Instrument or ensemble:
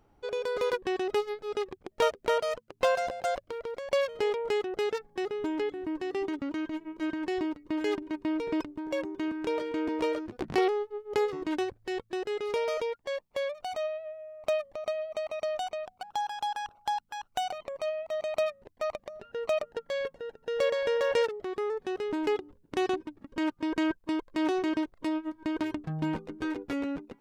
acoustic guitar